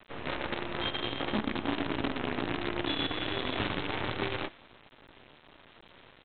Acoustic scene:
subway station